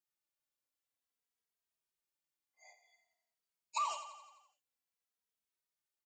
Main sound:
sneeze